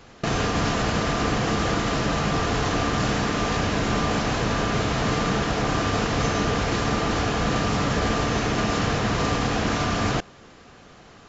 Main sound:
fan